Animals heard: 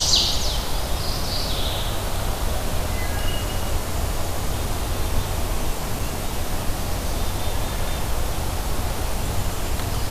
Black-capped Chickadee, Chestnut-sided Warbler, Mourning Warbler, Ovenbird, Wood Thrush